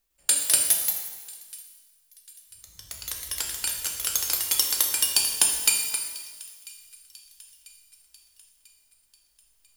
14GNechvatalovaJ-chisel
middle distance, outdoors
close distance outdoors
Recorded on ZOOM H1 recorder
CZ, Czech, differt-anngle-knocking-on-concrete, knocking-on-concrete, Pansk, Panska, three-knocks